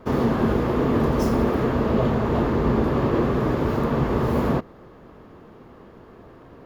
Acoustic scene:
subway